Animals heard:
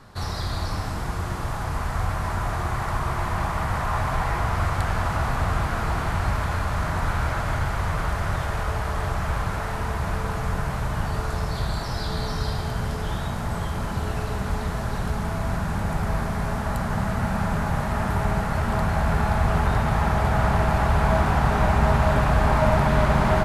Common Yellowthroat, Song Sparrow